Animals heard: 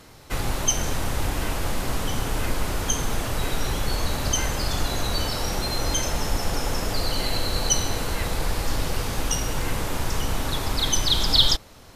Ovenbird, Red-breasted Nuthatch, Rose-breasted Grosbeak, Winter Wren